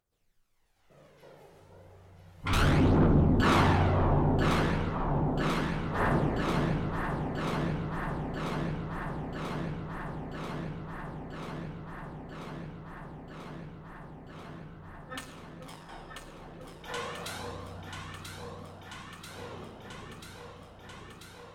Heavy Gate Metal 03 (underground bunker of civil defense, Vsetin City, Club Vesmir)
Recorded on SONY PCM-D50 in underground bunker of civil defense. Vsetin City, Club Vesmir. Czech Republic
Aleff
basement, bunker, close, closing, door, doors, gate, heavy, metal, open, opening, squeaky